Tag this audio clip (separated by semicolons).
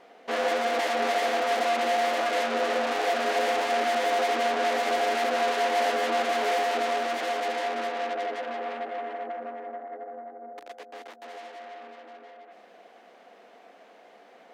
corpus; distorted